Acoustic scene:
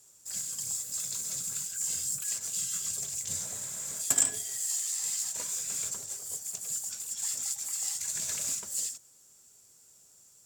kitchen